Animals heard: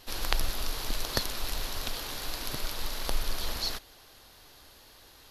Hawaii Amakihi